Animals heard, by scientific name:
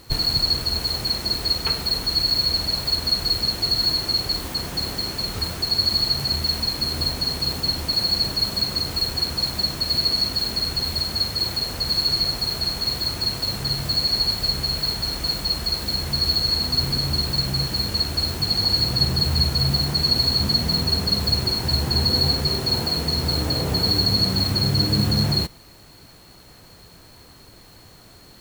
Antaxius kraussii